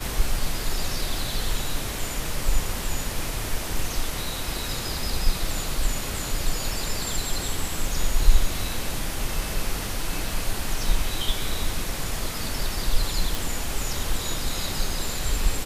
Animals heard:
Golden-crowned Kinglet, Mountain Chickadee, Red-breasted Nuthatch, Western Tanager, Yellow-rumped Warbler